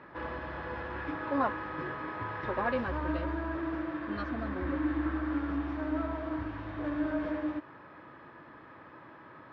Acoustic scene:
car